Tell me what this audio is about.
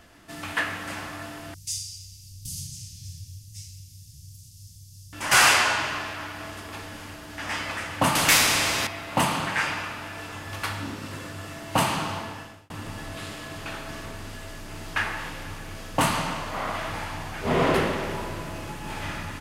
110816-hall ambience in hilden
16.08.2011: seventeenth day of ethnographic research about truck drivers culture. Hilden in Germany. Loading hall ambience.
ambience, bang, beat, field-recording, noise, rattle, steel, swoosh, vibration